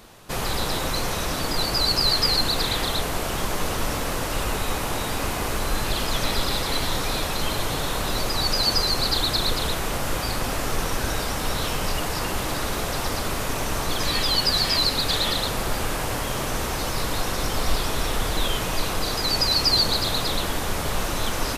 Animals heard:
Green-tailed Towhee, Red-breasted Nuthatch, Steller's Jay, Yellow-rumped Warbler